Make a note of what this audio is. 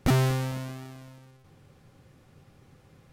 A PWM lead with a noisy attack. Programmed using GoatTracker, rendered using SIDPLAY2.
thanks for listening to this sound, number 201647
attack, c-64, c64, chip, chiptune, demo, keygen, lead, pwm, sid, synth, vgm, video-game